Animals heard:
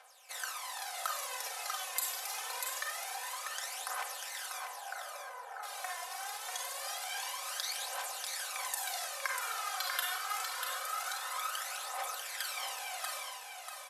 American Crow, Blue Jay